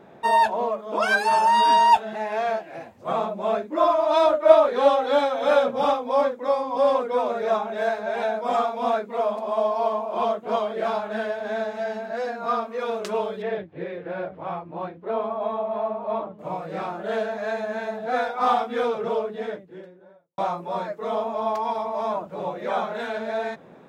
Song number 8 from the "Kayapo Chants". Group of male Kayapó native brazilian indians singing "the warrior chant", in "Las Casas" tribe, in the Brazilian Amazon. Recorded with Sound Devices 788, two Sennheiser MKH416 in "AB" and one Sennheiser MKH60 in center. Mixed in stereo.